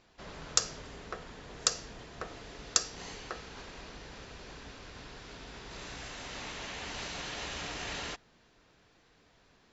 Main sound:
valve